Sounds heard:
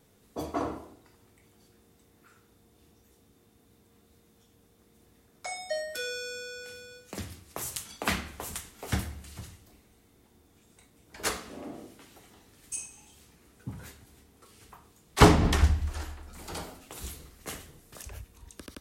bell ringing, cutlery dishes, door open close, footsteps